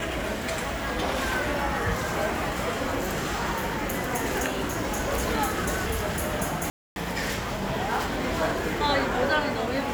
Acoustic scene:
crowded indoor